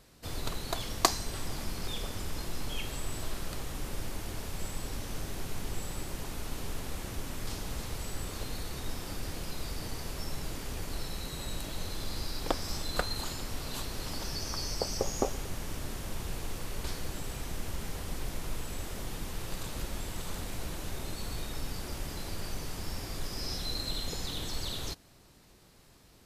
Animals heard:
Black-throated Green Warbler, Golden-crowned Kinglet, Northern Parula, Ovenbird, Winter Wren